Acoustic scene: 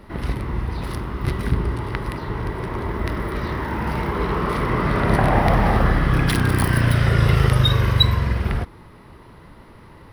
residential area